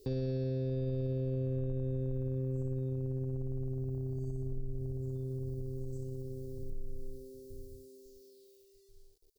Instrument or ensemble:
harpsichord